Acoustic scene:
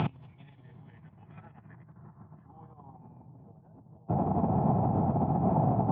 car